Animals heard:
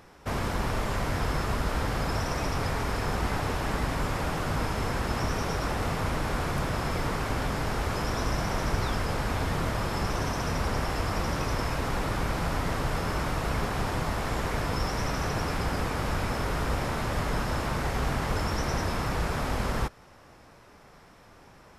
Tropical Kingbird